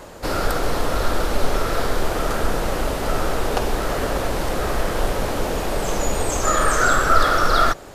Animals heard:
American Crow, Blackburnian Warbler, Ovenbird